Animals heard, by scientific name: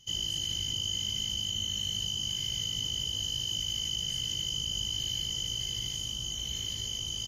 Oecanthus latipennis